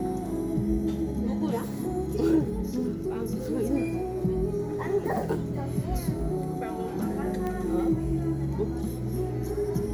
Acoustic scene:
crowded indoor